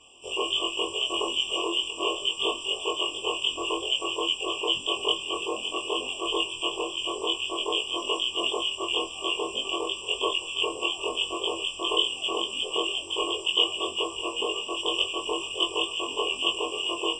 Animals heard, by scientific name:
Boana bischoffi, Boana faber, Leptodactylus latrans, Physalaemus cuvieri, Sphaenorhynchus surdus